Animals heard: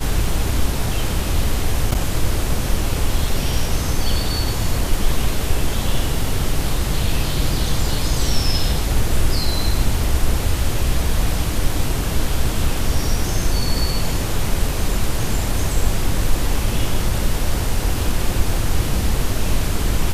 Black-throated Green Warbler, Blackburnian Warbler, Ovenbird, Red-winged Blackbird